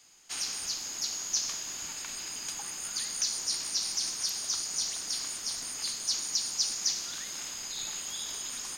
Thailand jungle morning crickets, birds echo +water drops on plants3 natural
Thailand jungle morning crickets, birds echo +water drops on plants natural
birds, field-recording, Thailand, water, drops, crickets, morning, jungle